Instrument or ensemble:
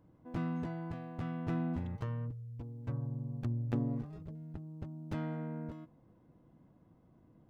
acoustic guitar